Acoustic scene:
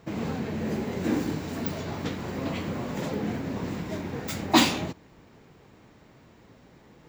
subway station